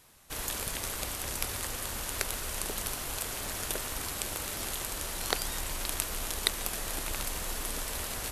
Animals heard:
Hawaii Amakihi